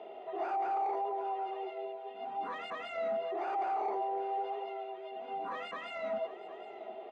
ringtone trippy cats
Trippy cats ringtone sound made from my 4 cat's meows.
trippy, cats